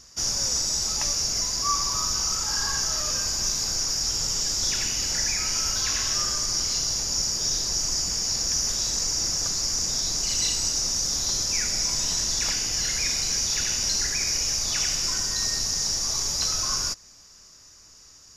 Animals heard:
Buff-breasted Wren, Cinereous Tinamou, Cobalt-winged Parakeet, Mealy Parrot, Pale-vented Pigeon